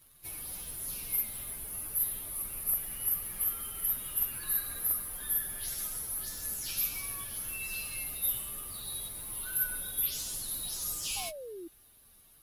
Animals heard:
Black-faced Antthrush, Gray Antbird, Hauxwell's Thrush, Screaming Piha, Thrush-like Wren